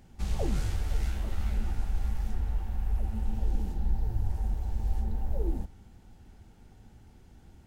Portal Idle
Black-Hole, Portal, Time-Warp